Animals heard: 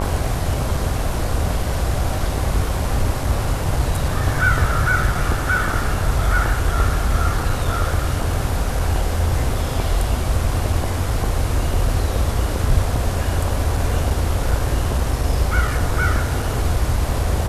American Crow